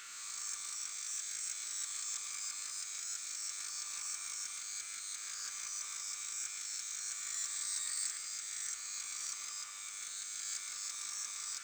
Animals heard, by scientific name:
Barbitistes kaltenbachi